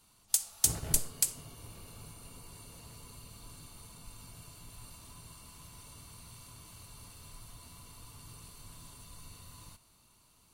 Gas hob ignition
Igniting a gas burner on a kitchen worktop and letting it run. Picked the biggest hob to get the best sound. Recorded to test close-range capability of internal mics on my Google Pixel 6 smartphone. Edited in Adobe Audition.